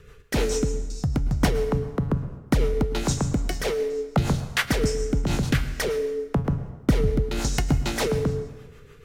TechOddLoop2 LC 110bpm
Odd Techno Loop
loop, odd, techno